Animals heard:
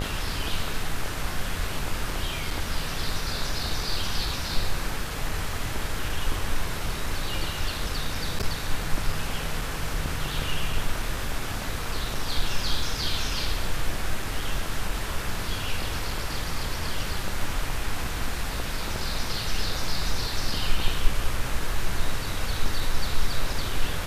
Ovenbird, Red-eyed Vireo